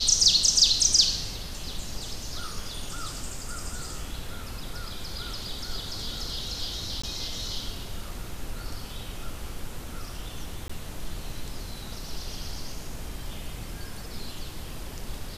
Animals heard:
American Crow, Black-throated Blue Warbler, Chestnut-sided Warbler, Ovenbird, Red-eyed Vireo, Tennessee Warbler